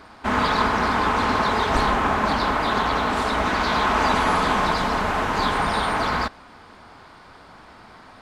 City ambience Cyprus Limassol 7A.M. hotel balcony XY mic
Recording made on 7A.M. at the hotel balcony on a fourth floor, facing outside towards the B1 road of Limassol, Cyprus.
Made with Roland R-26 built-in XY mics.